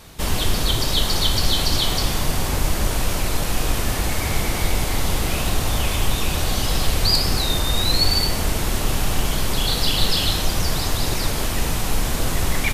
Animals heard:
American Robin, Chestnut-sided Warbler, Eastern Wood pewee, Mourning Warbler, Ovenbird, Scarlet Tanager